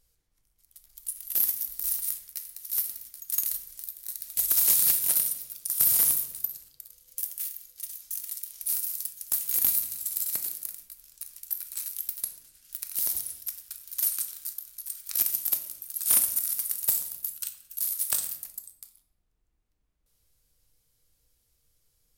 Let's drop a bunch of small seashels into a plastic bag wich contains more seashells. Recorded indoors with zoom's H1 handy recorded.
field-recording, foley, sea-shell